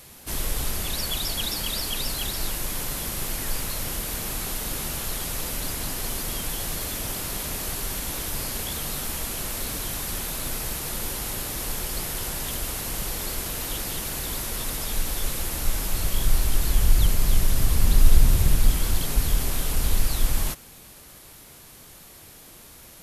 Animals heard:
Eurasian Skylark, Hawaii Amakihi